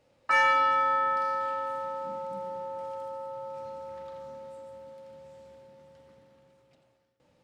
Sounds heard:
percussion, musical instrument, music